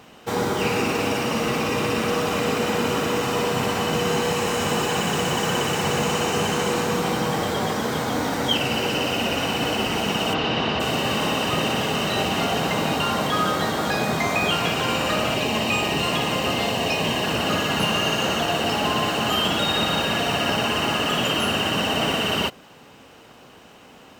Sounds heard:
bell ringing, phone ringing, vacuum cleaner